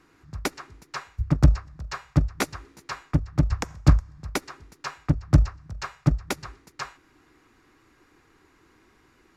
8 - Bar Beat
Reason, Man, 8, Beat, 123bpm, Milk, Drum, Bar